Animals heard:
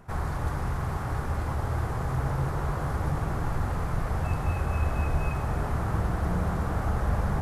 Tufted Titmouse